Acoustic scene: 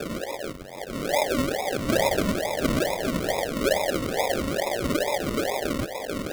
elevator